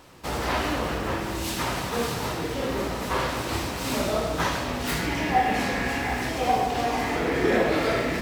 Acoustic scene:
cafe